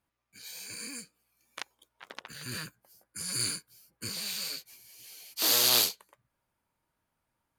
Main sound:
throat clearing